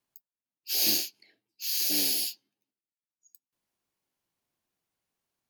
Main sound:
sniff